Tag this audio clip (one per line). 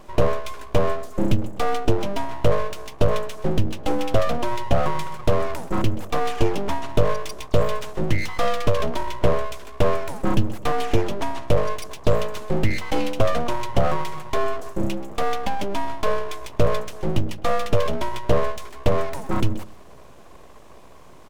intros
blip
bleep
game
melody
intro
music